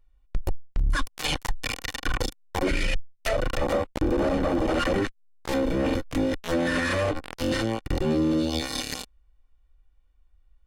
Messy Distrortion/gated/voice
voice, dist